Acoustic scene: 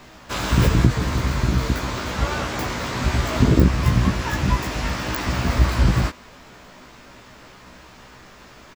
street